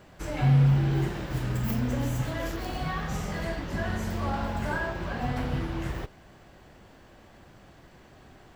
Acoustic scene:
cafe